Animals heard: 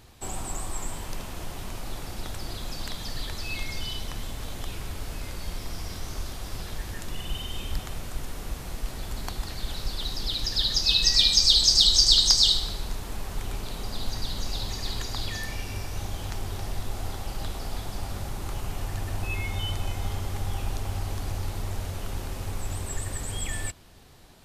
Black-and-white Warbler, Black-capped Chickadee, Black-throated Blue Warbler, Ovenbird, Ruffed Grouse, Scarlet Tanager, Wood Thrush